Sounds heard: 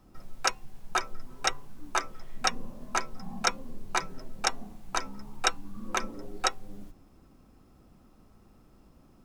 tick-tock, clock, mechanisms